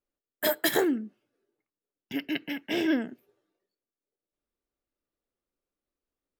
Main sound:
throat clearing